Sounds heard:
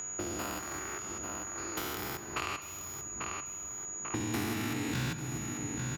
wardrobe drawer open close